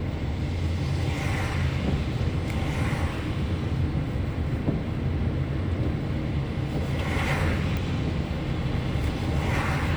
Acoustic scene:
car